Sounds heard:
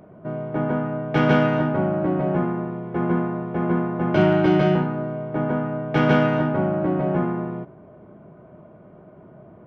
piano, keyboard (musical), musical instrument, music